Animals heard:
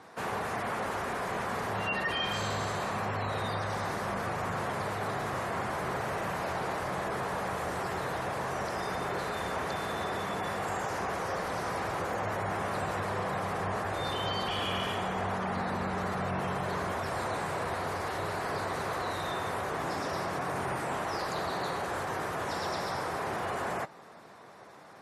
American Goldfinch, Red-winged Blackbird, Song Sparrow, Wood Thrush